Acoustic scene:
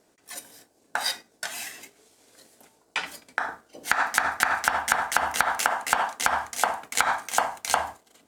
kitchen